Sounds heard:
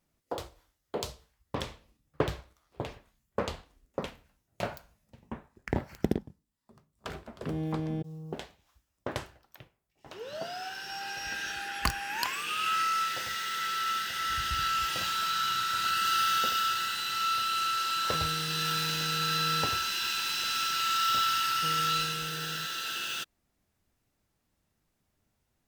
footsteps, phone ringing, vacuum cleaner